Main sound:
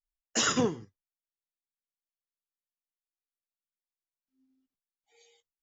cough